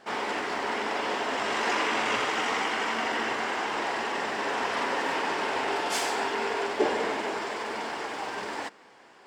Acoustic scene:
street